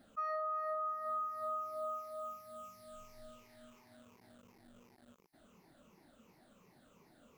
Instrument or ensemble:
dan tranh